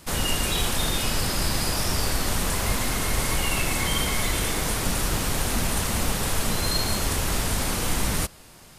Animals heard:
Hermit Thrush, Northern Flicker, Orange-crowned Warbler